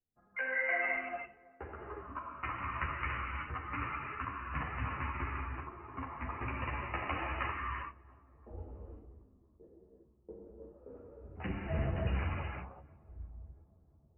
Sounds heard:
door open close, footsteps, keyboard typing, phone ringing